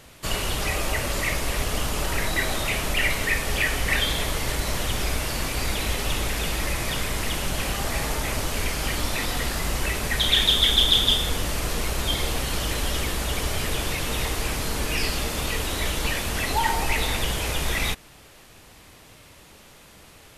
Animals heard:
Yellow-whiskered Greenbul